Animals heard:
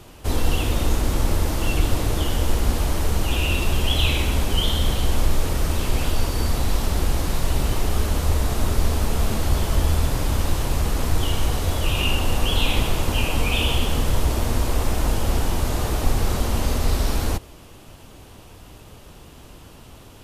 Black-throated Green Warbler, Eastern Wood pewee, Red-eyed Vireo, Scarlet Tanager